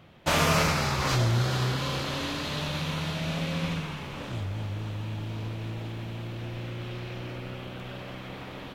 Ford Cortina, vm 1973. Käynnistys, kiivas lähtö, etääntyy. (Ford Cortina, 1600 cm3, 72 hv).
Paikka/Place: Suomi / Finland / Sammatti
Aika/Date: 15.09.1980